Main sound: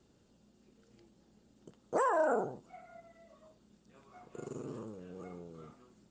dog bark